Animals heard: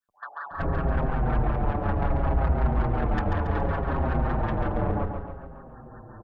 Red-eyed Vireo